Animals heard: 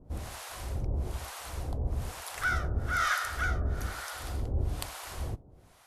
American Crow